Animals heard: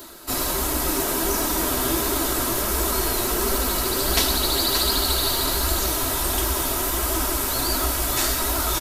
Black-throated Blue Warbler, Eastern Wood pewee, Pine Warbler